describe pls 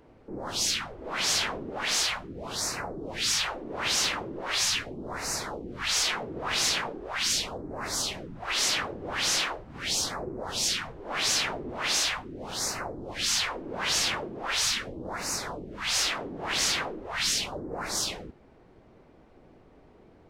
Loop: Generator
An electronic sounding loop with a small variation.
electronic, game-sound, phaser, sound